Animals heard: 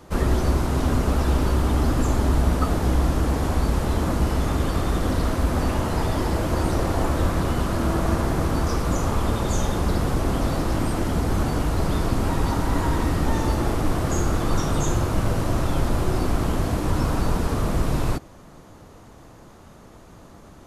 Rufous-capped Warbler